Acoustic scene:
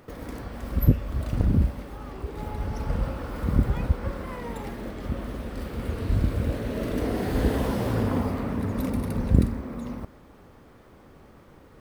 residential area